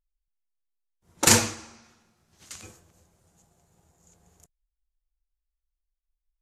Letterbox clang
The abrupt metal slam of a spring-loaded mailbox.
slam, metal, letterbox